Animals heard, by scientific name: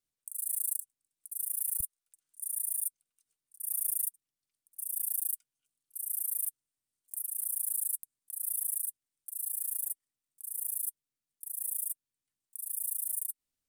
Eugaster guyoni